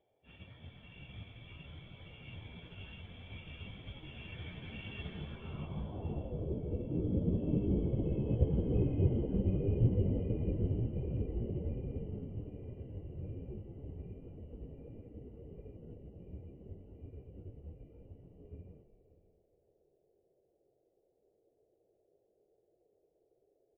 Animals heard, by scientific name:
Oecanthus fultoni